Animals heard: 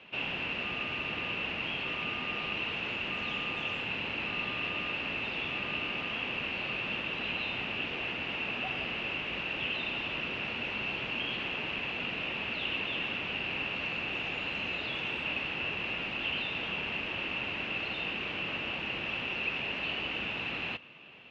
Blackburnian Warbler, Eastern Wood pewee, Red-eyed Vireo